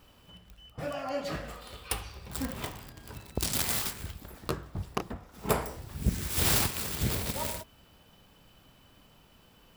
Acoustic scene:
elevator